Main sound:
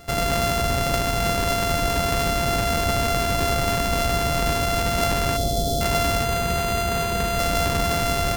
pump